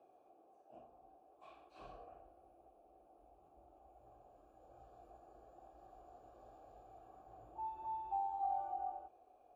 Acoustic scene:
elevator